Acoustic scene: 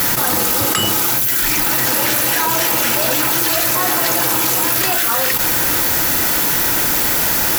kitchen